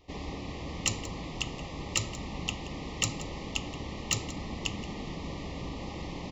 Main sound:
valve